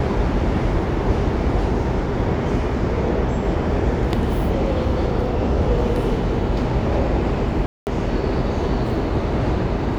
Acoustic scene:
subway station